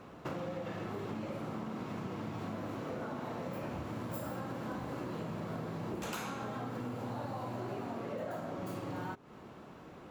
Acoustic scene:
crowded indoor